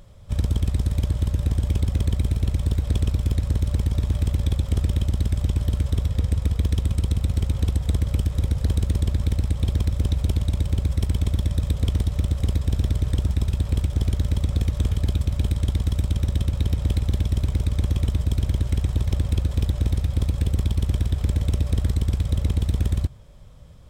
Harley Idleing
This is the sound of my FLSTC starting up and idling. Recorded on a Sony IC Recorder and edited in Acoustica Premium 5.0.